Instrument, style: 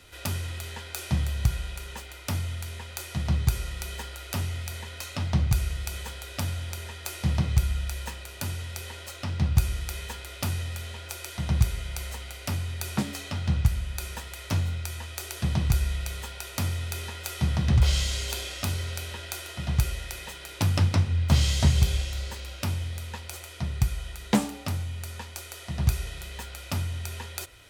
drum kit, latin